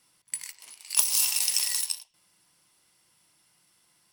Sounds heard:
coin (dropping), glass, domestic sounds and home sounds